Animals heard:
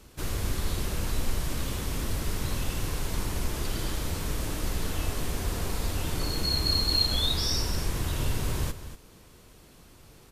Black-throated Green Warbler, Red-eyed Vireo